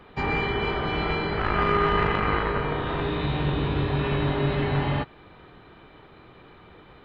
ambient sounds 14
Scary ambient sounds... almost musical, perfect for a horror scene in a movie or a game. Try morphing it further by reversing and/or time-stretching it! Fully made with a 7-string electric guitar, a Line 6 Pod x3, and delicious amounts of post-processing, sampling and VST effects :D
alien, ambience, ambient, background, creepy, dark, drone, effect, fear, film, filter, fx, game, guitar, guitareffects, horror, illbient, lovecraftian, monstrous, movie, scary, soundesign, soundtrack, spooky, suspence, suspense, terrifying, terror, texture, thrill